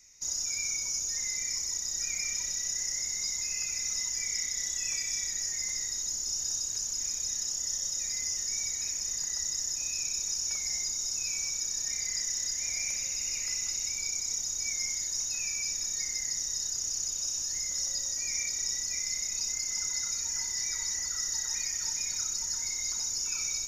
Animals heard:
Goeldi's Antbird, Gray-fronted Dove, Hauxwell's Thrush, Plumbeous Antbird, Rufous-fronted Antthrush, Thrush-like Wren